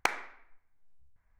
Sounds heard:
clapping, hands